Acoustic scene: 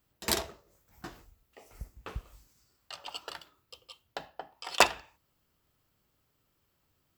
kitchen